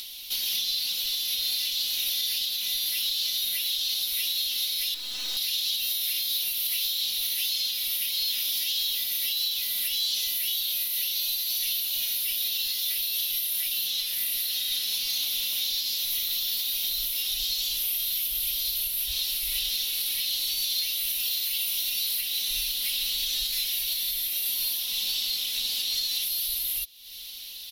Cicadas and crickets at night near a river in Emei Shan (China)
china, cicada, cricket, crickets, emei, field-recording, insects, nature, night, river, shan, summer